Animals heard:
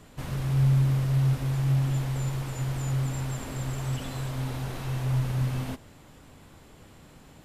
Golden-crowned Kinglet, Mountain Chickadee, Red-breasted Nuthatch, Western Tanager